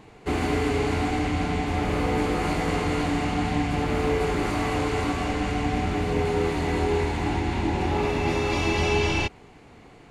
Tomb Echo Experiment by Lisa Hammer
This is meant to be a great soundscape for a horror film or post-apocalypse scene. The listener is meant to be put in a state of dread, like they are walking into Dracula's tomb. I like to meditate to it.
suspense, frightful, drone, dramatic, haunted, ominous, soundscape, deep, imminent, shady, terrifying, Gothic, sinister, spectre, spooky, anxious, soundtrack, tomb, phantasm, horror, scary, macabre, thrill, dark, creepy, fear, drama, phantom, terror, film